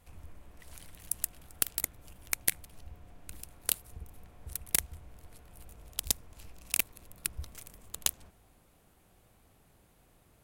paisaje-sonoro-uem-SATISFACCION Ramas-almu
El sonido de cuando rompes o cortas cachos de muchas ramas pequeñitas, el sonido de las ramas al romperlas puede resultar pacifico, como cualquier sonido de la naturaleza.
broken-sticks, nature, relaxing, satifaction, satisfying, uem, wood